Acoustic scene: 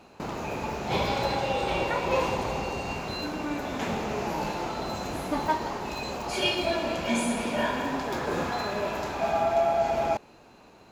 subway station